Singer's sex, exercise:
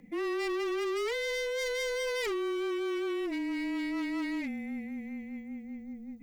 male, arpeggios